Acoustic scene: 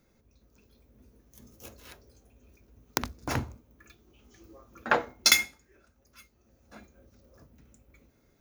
kitchen